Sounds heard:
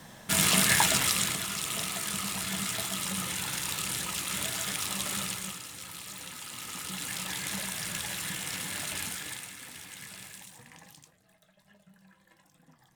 bathtub (filling or washing), sink (filling or washing), water tap and faucet, domestic sounds and home sounds